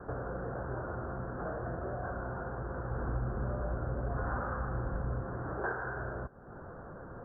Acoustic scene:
restaurant